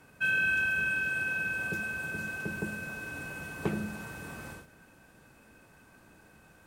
A single beat of a bell.
See also in the package
Mic: Blue Yeti Pro
bell, ring